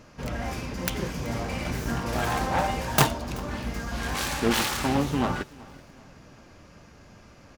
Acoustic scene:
restaurant